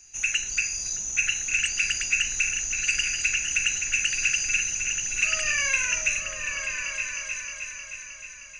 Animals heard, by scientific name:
Leptodactylus podicipinus, Physalaemus albonotatus